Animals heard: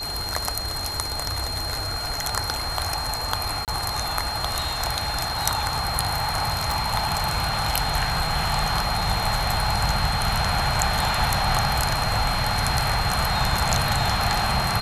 Blue Jay